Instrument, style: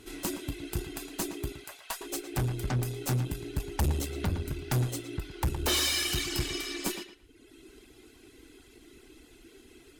drum kit, latin